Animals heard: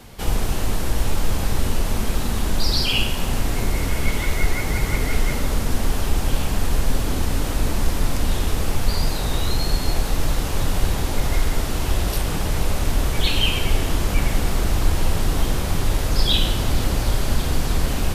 Blue-headed Vireo, Eastern Wood pewee, Ovenbird, White-breasted Nuthatch